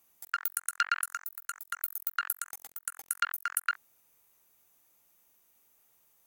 Sequence of 32 regular bleeps with a dirty attack. Tuned about F, high frequencies.
bip, chip, granular, lo-fi, loop, sync, tempo